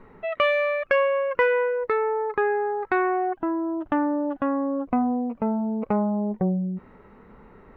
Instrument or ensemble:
electric guitar